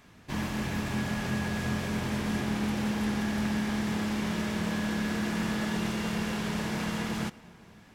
snow blower pass by Montreal, Canada
blower, by, pass, snow